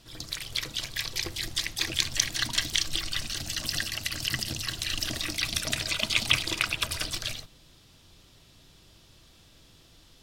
Sink Water Drips Various
Various speeds of water dripping from the tap into the sink.
Recorded with Sony TCD D10 PRO II & Sennheiser MD21U.
drip, water, metallic, tapping, watery, dripping, sink, drips, wet, tap